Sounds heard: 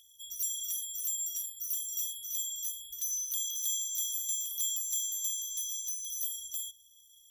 bell